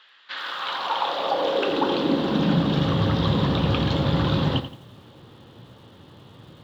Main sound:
pump